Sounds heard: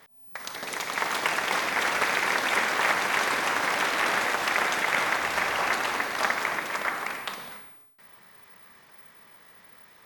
applause, human group actions